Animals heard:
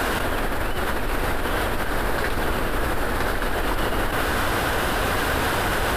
Scarlet Tanager